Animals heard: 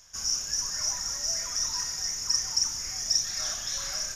Black-tailed Trogon, Dusky-capped Greenlet, Plumbeous Pigeon, Thrush-like Wren, Wing-barred Piprites, unidentified bird